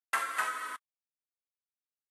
hit impact gamesound sfx game fx
fx, game, gamesound, hit, impact, sfx